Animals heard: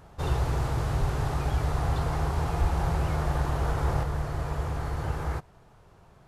American Robin